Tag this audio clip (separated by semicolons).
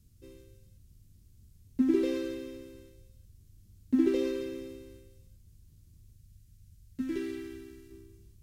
chord; harp; synth